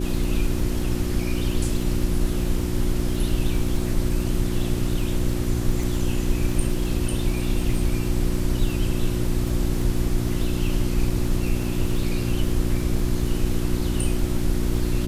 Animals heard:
American Robin, Black-and-white Warbler, Red-eyed Vireo, Unknown